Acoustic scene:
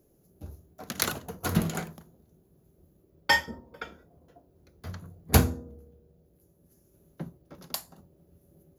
kitchen